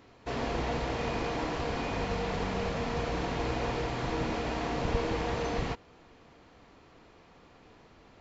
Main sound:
fan